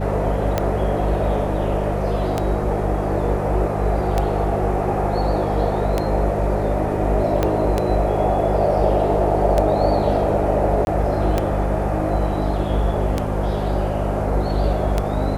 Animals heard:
Black-capped Chickadee, Eastern Wood-Pewee, Red-eyed Vireo, Scarlet Tanager